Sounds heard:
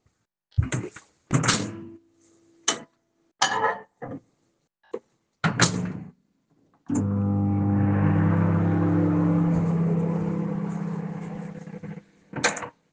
cutlery dishes, door open close, microwave